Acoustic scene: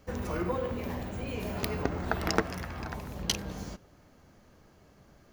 cafe